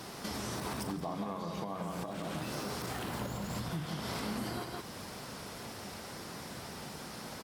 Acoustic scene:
restaurant